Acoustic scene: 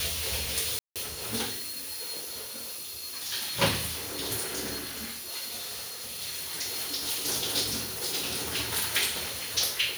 restroom